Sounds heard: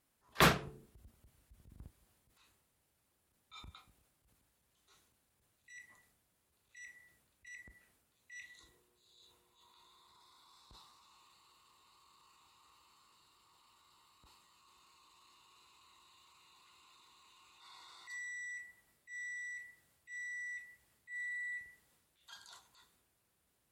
cutlery dishes, microwave, wardrobe drawer open close